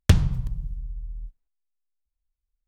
Kick Of God Wet 027
set, pack, kit, realistic, kick, drum, drumset, god